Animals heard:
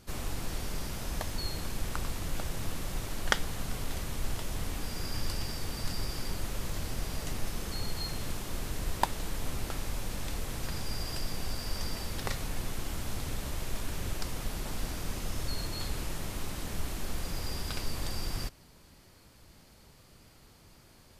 Black-throated Green Warbler, Dark-eyed Junco